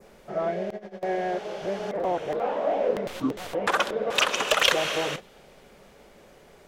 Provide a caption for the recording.
Radically cut up voice samples
concrete, edits, industrial, music, tape, ups